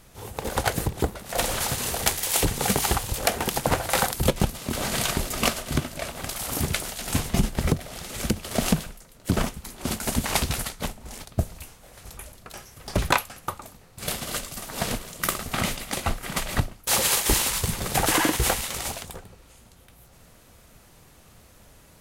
Find something in box
Recording By Zoom H5. MS miking
found something in a paper box